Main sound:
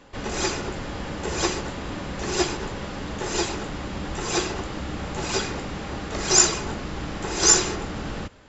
slide rail